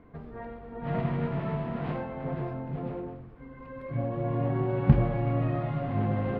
VOC 220925-2129-2 FR FrenchNationalAnthem
French National Anthem performed by the Official French Republic Marching Band.
In the city of Rueil-Malmaison (near Paris, France), every 3 or 4 years, Emperor Napoleon, who was an important people in French History, is celebrated.
For this special event, the very famous Official French Republic Marching Band (called Fanfare de La Garde républicaine), performs the French National Anthem (titled La Marseillaise) during a free concert held in the park just in front of Château de Malmaison (Malmaison Castle). In the background, some voices of people watching, and enthusiastic applauses at the end, of course !
Recorded in September 2022 with an Olympus LS-100 (internal microphones).
Fade in/out applied in Audacity.
ambience, anthem, applauses, atmosphere, brass, brass-band, concert, crowd, drums, Fanfare-de-la-Garde-Republicaine, field-recording, France, French, French-Republic, history, lively, marching-band, military, music, national, official, outdoor, people, Rueil-Malmaison, soundscape, traditional, voices, woodwinds